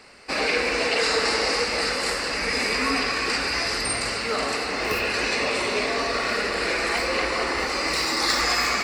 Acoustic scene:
subway station